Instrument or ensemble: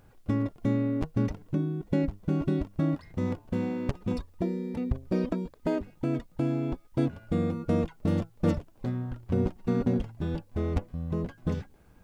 acoustic guitar